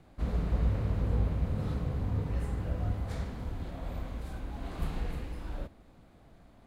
...down at the tubestation at midnight...and the usual drunk youngsters plus some spooky sound from the elevator.Soundman OKM Binaural microphones into Sharp MD-DR470H minidisc recorder.